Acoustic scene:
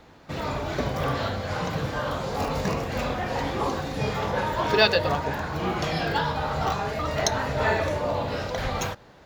crowded indoor